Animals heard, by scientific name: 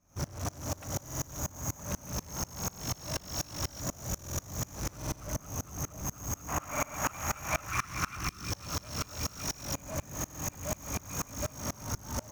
Pteronemobius heydenii